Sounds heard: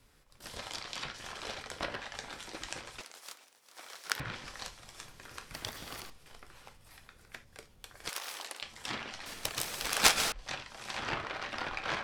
crumpling and crinkling